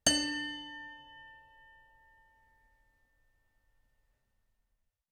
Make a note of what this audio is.
multisample pack of a collection piano toy from the 50's (MICHELSONNE)
piano, toy, michelsonne, collection